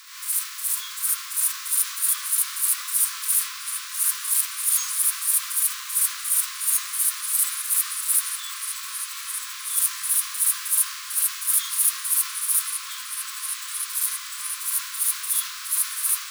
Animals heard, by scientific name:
Tettigonia hispanica